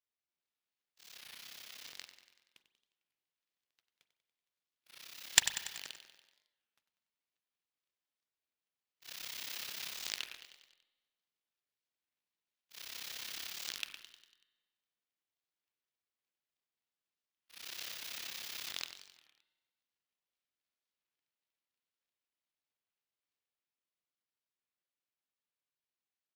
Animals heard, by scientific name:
Platycleis iberica